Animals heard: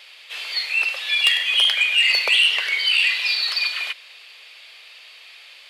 Red-billed Leiothrix